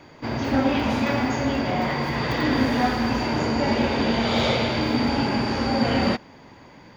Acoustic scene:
subway station